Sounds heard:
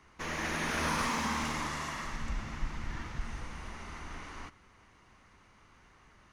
car, motor vehicle (road), vehicle